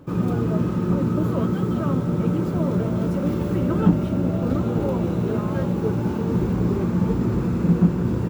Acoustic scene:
subway